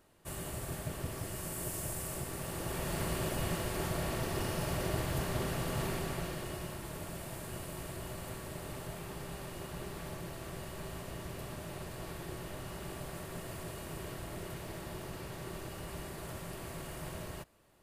Imagining what it would sound like inside a manned habitat on Mars during a global dust storm. Mars' thin atmosphere transmits the highest frequencies of the wind and blowing dust best, leaving a thin sound of fine and coarse particles driving against the hab against the background of ventilation systems, an astronaut typing, and a loose solar panel flapping against the skin of the hab. Used the following sounds, some altered with high and low-pass filters, ring modulation/mechanize in Goldwave.
sand against hydrophones...
Keyboard typing
Phantom Quadcopter steady flight